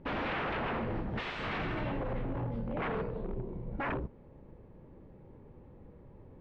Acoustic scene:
elevator